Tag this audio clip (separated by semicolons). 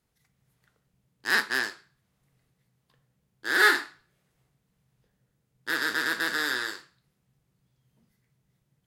duck; Duck-call